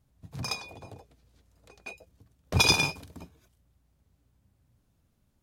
Box Of Bottles Movement FF238
High pitched tinging, glass on glass, bouncy movement of a box of bottles in motion and being set down.
Box-of-bottles, bouncing-glass, tinging